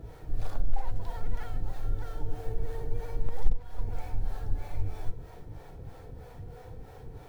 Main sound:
mosquito